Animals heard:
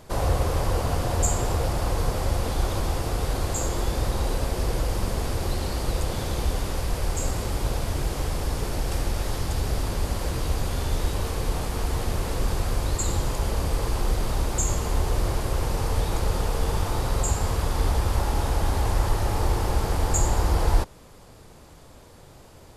unidentified bird